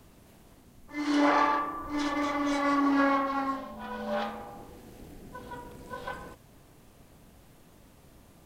Ship sinking down a plughole
A sound montage of a gate, my bath, and an ambient ocean recording.
sea, ship